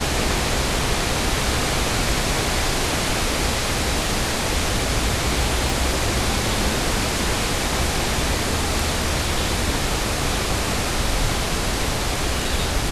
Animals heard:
Red-eyed Vireo